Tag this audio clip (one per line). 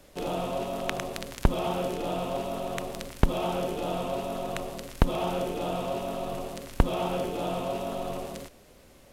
record
noise
vinyl